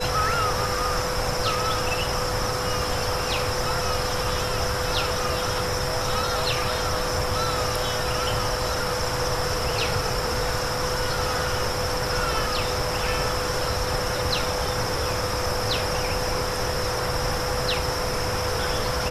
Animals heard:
Hadada Ibis